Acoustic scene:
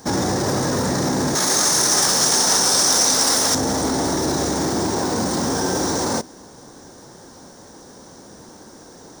street